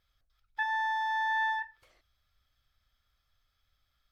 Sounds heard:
wind instrument and woodwind instrument, musical instrument, music